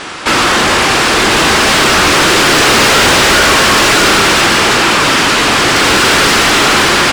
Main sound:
wind